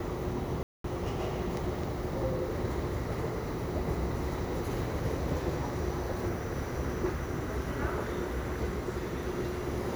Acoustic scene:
crowded indoor